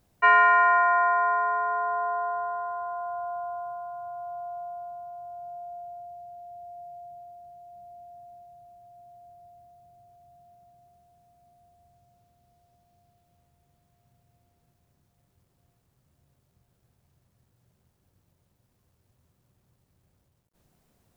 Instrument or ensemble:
tubular bells